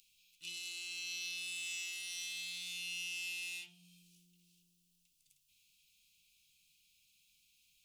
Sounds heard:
bowed string instrument, musical instrument, music